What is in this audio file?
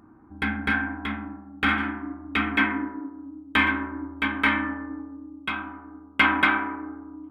This sound was made with a metal fork hitting a metal pot filled with water. Microphone was a hyrdophone and a Sound 633 Mixer.
steel, metal-on-metal, unearthly, loud